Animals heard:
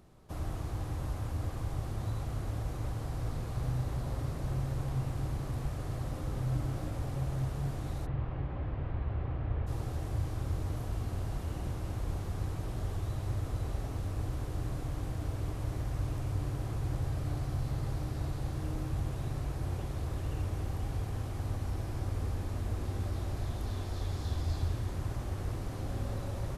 Ovenbird